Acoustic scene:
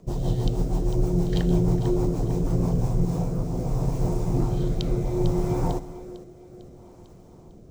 elevator